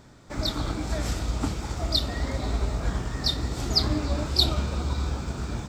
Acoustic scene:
residential area